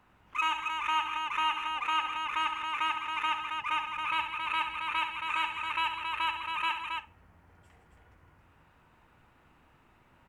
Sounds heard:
bird vocalization and bird call and bird song, bird, wild animals, animal